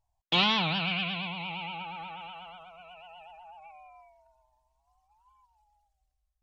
Boing Box 01
Effect, Jump, Spring, Cartoon